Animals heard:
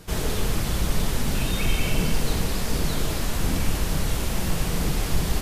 Common Yellowthroat, Ovenbird, Wood Thrush